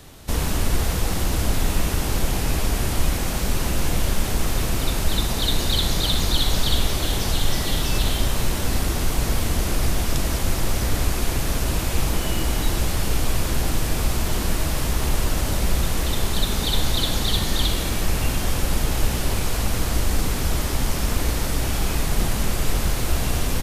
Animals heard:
Hermit Thrush, Ovenbird